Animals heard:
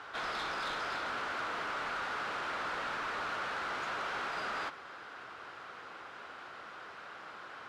Black-throated Green Warbler, Ovenbird